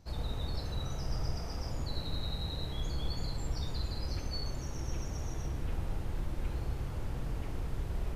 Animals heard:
Eastern Wood pewee, Winter Wren